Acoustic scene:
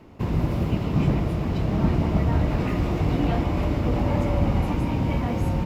subway